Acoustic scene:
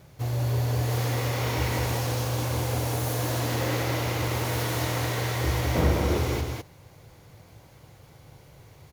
restroom